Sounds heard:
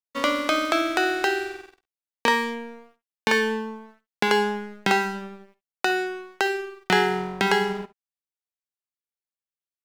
keyboard (musical), musical instrument, music